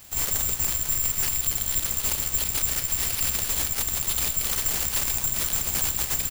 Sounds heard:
crumpling and crinkling